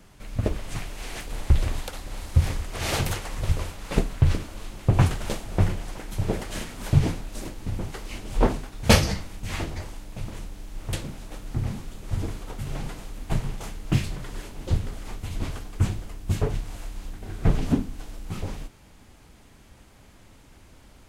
footsteps on wooden floor
Me walking on a wooden floor. It sounds a bit hollow. Recorded with a Sony HI-MD walkman MZ-NH1 minidisc recorder and two Shure WL183.